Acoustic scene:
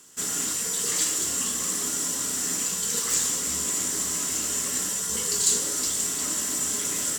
restroom